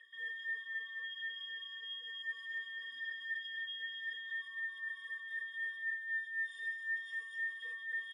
glass pad reverb
Trying to get a bowed glass pad! A glass of water tuned, if I remember right, to A, and bowed mercilessly with wet fingers.
Recorded by Sony Xperia C5305, heavely edited in Audition.
glass-pad, bowed-glass, dream, pad, glass, sweet, drone